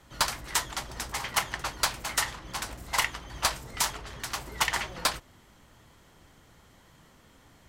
Bhagalpur, silk weaving handlloom
In an Indian textile weaving mill at Bhagalpur, in Bihar state, we hear a handloom working, weaving silk fabric.
clack, clatter, factory, field-recording, hand-craft, industrial, loom, silk, textile, weaver, weaving